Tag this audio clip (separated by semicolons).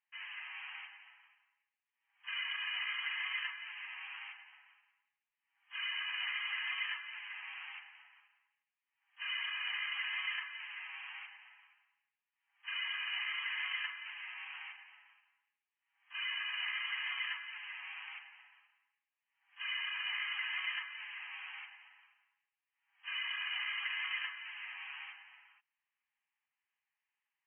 18-breaths-pm; ba; breathing; breathing-apparatus; foley; gas-mask; mask; respirator